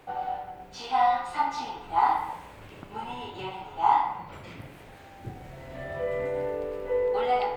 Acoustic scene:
elevator